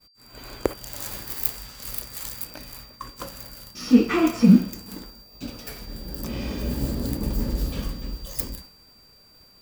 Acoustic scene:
elevator